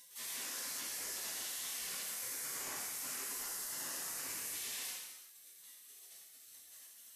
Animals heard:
Black-backed Puffback